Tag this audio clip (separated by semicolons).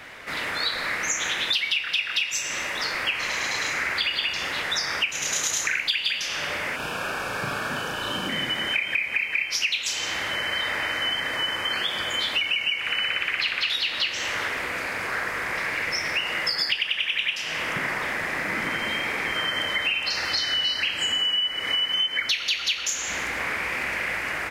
birds; frogs; night; summer